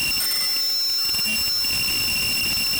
21st chime in Mark Tree with 23 chimes
barchime, chime, marktree